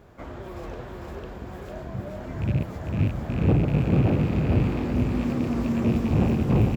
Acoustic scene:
street